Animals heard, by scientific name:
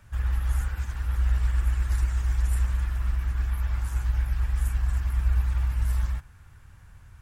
Chorthippus brunneus